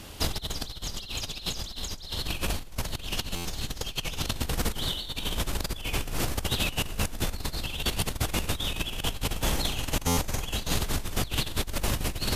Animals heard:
Black-and-white Warbler, Ovenbird, Red-eyed Vireo, White-throated Sparrow